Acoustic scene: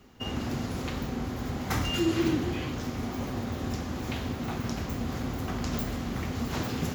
subway station